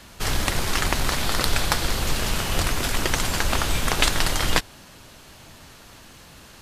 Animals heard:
Blackburnian Warbler, Veery